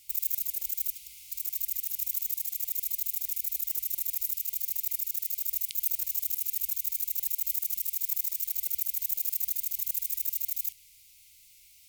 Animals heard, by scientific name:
Vichetia oblongicollis